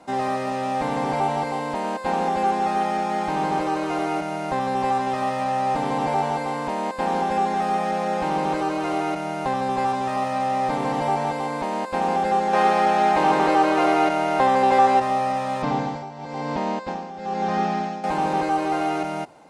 Gras und Brennnesseln
Gras, Florida, Brennesseln